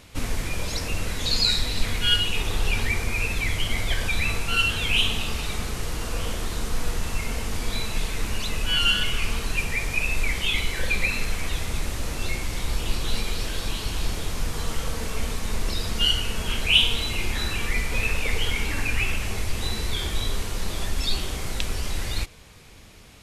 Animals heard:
Hawaii Amakihi, Iiwi, Red-billed Leiothrix